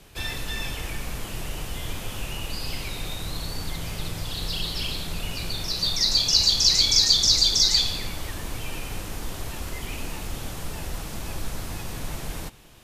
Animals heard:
American Robin, Blue Jay, Eastern Wood pewee, Mourning Warbler, Ovenbird, Rose-breasted Grosbeak